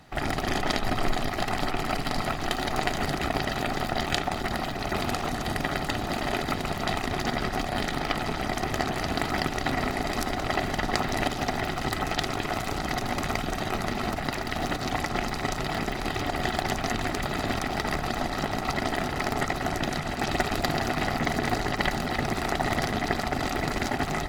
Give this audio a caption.
Close mic recording of boiling soup.